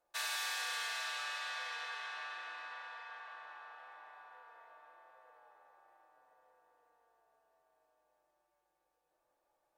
Evolver cymbal 1
metallic, smith, hihat, evolver, closed, dave, dsi